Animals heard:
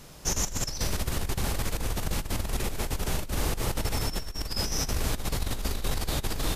Black-throated Green Warbler, Northern Parula, Ovenbird